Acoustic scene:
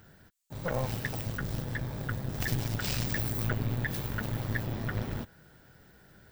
car